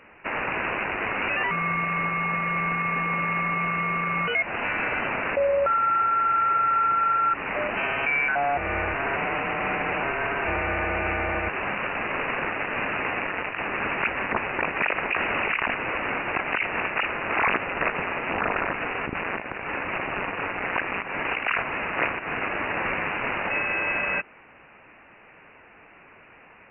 SDR Recording 002
Recorded radio scanning noise.
abstract, ambient, digital, electric, electronic, freaky, noise, radio, scane, sci-fi, space